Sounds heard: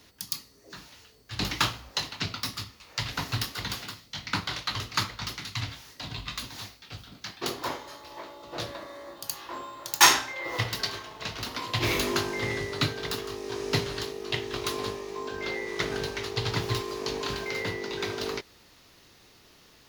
coffee machine, keyboard typing, phone ringing